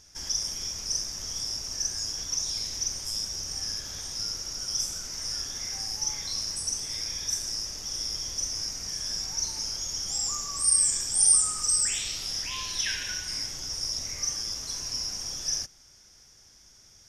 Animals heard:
Gray Antbird, Screaming Piha, White-throated Toucan, unidentified bird